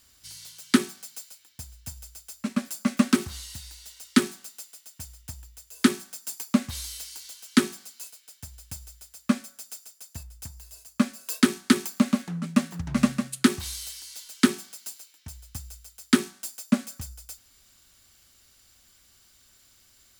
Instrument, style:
drum kit, rock